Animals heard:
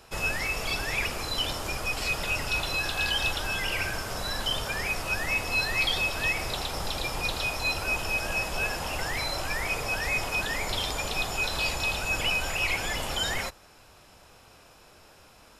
Sulphur-breasted Bushshrike